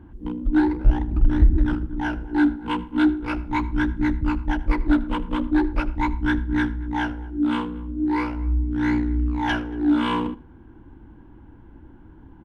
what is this
Recorded with a guitar cable, a zoom bass processor and various surfaces and magnetic fields in my apartment. Spinning he cable in and out of the monitor's magnetic field...